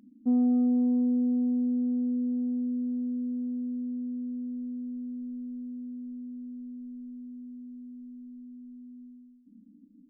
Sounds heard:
bass guitar, guitar, plucked string instrument, musical instrument, music